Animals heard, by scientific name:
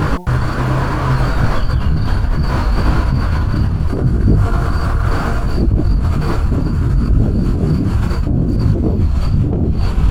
Gryllus campestris